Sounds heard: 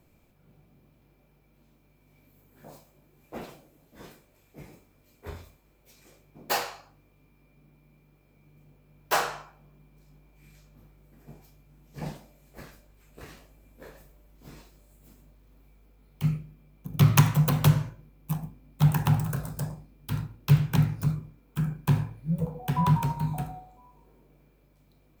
footsteps, keyboard typing, light switch, phone ringing